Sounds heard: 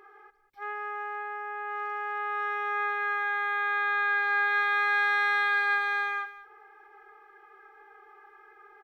wind instrument and woodwind instrument, musical instrument, music